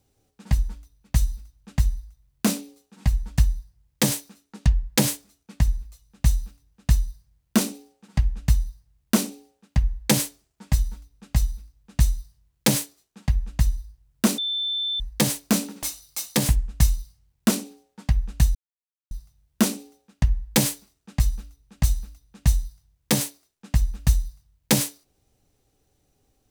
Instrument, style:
drum kit, hiphop